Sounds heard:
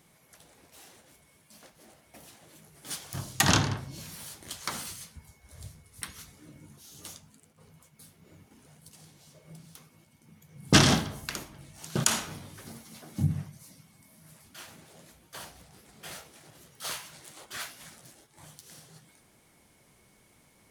door open close, footsteps